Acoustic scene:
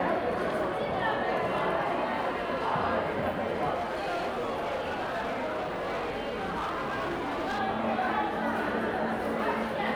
crowded indoor